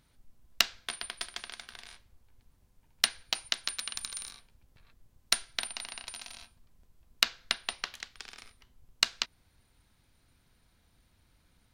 .30 Shell Bouncing
Dropping a .30 Carbine shell from about 5 cm onto a wooden desk. Recorded with audactiy
dropping, casing, shell, 30-caliber, 30, bouncing, bullet